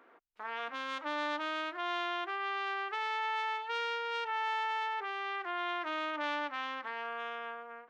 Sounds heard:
trumpet, brass instrument, musical instrument, music